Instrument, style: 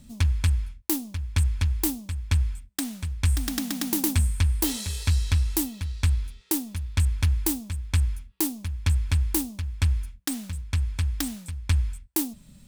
drum kit, rock